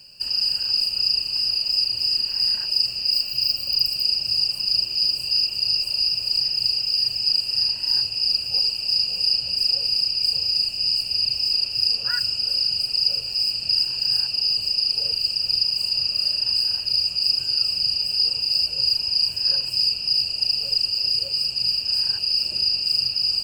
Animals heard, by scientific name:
Gryllus bimaculatus